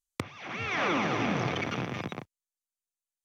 Alien Weapon 011 compressed
Another set of sound tails produced by an Amp Sim. Sound a bit like alien weapons
(see pack description for details)
The sounds where subject to granular processing. In some of the sounds yuo can notice the use of the 'grain freeze' function.
The sounds were amplified and compressed in Audacity to bring out the detail of the tail section.
amplifier, amp-modelling, amp-VST, arifact, experimental, noise, Revalver-III